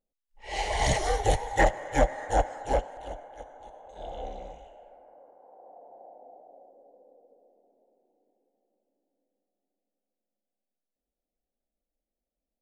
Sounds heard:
laughter, human voice